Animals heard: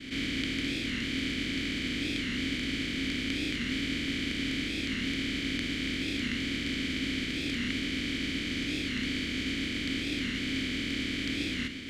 Black-throated Green Warbler